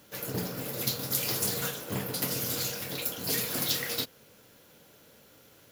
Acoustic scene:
restroom